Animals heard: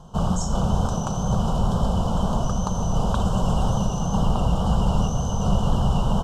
Rufous-capped Warbler